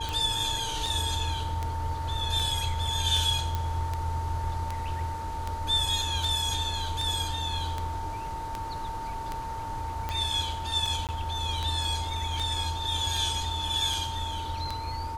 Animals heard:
Blue Jay